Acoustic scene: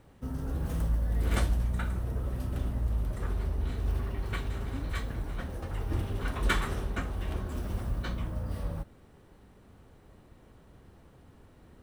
bus